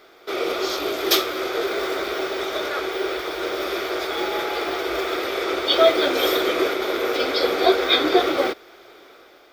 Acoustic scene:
bus